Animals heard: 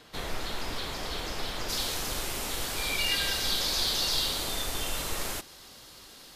Hermit Thrush, Ovenbird, Wood Thrush